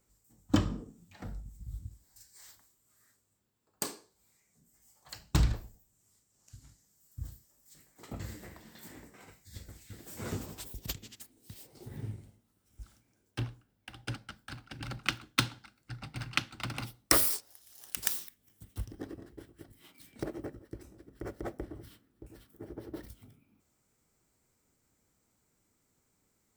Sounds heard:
door open close, footsteps, keyboard typing, light switch